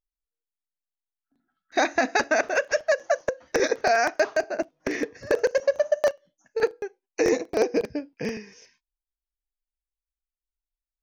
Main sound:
laughter